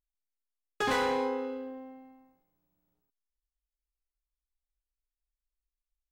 three tones of a Piano